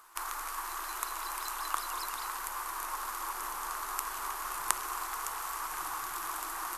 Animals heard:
Hawaii Amakihi